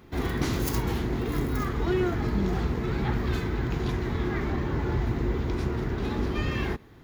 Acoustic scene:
residential area